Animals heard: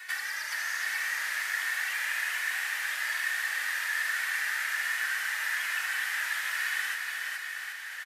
Black-throated Blue Warbler, Red-breasted Nuthatch, Red-eyed Vireo